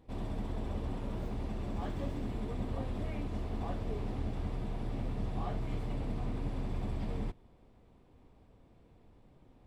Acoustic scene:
bus